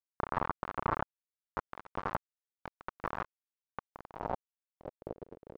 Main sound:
valve